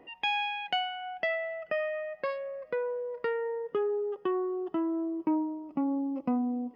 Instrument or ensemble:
electric guitar